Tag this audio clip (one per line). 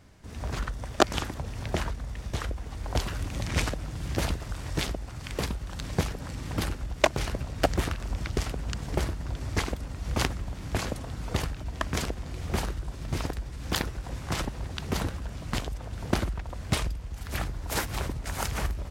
boots
crunch
foley
grass
outdoors
sfx
trail
walk
walkingboots